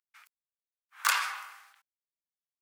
basketball grab 2versions
grip, grab, basketball